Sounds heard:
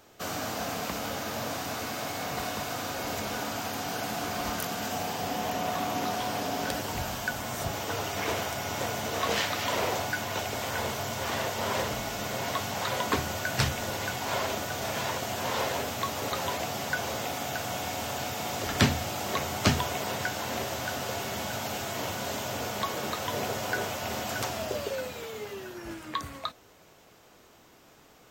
phone ringing, vacuum cleaner, window open close